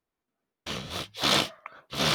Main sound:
sniff